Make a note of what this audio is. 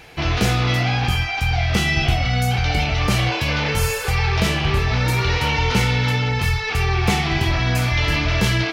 Funk-Rock-Improvisation
It`s a simple music experiment with AbletonLive where I playing on my custom electric-guitar some funk rhythm-chords and power distortion solo. Using drum samples and creating a bass party on my keyboard. Enjoy.
Key - Em.
Tempo - 90 bpm.
abletonlive, experimental, improvisation, improvised, instrumental, live, rock, solo